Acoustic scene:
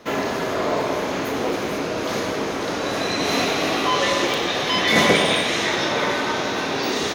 subway station